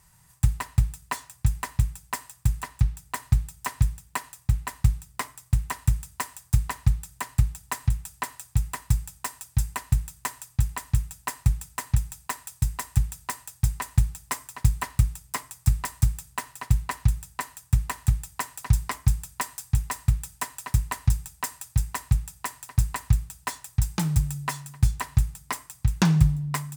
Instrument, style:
drum kit, latin